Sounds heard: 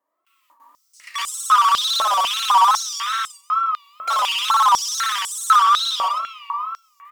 bell ringing